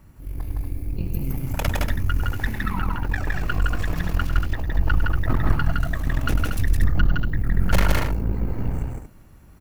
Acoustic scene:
car